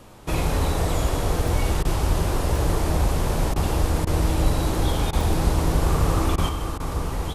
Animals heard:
Gray Catbird